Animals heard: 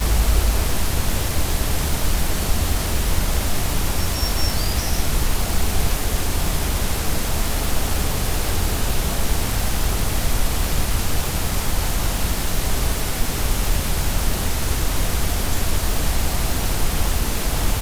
Black-throated Green Warbler